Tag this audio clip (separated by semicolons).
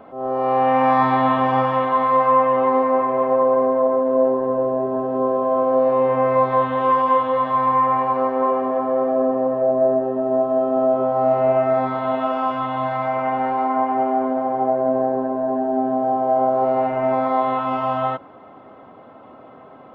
paradise; strymon; atmospheric; pad; symbiotic; analogues; eurorack; modular; analog; waves; minifooger; hybrid; pittsburgh